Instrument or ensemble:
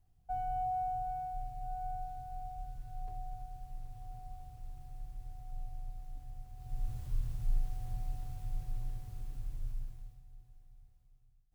grand piano